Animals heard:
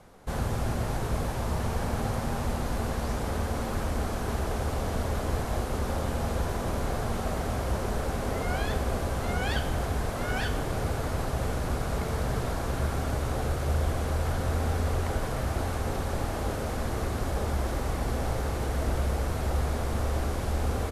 Wood Duck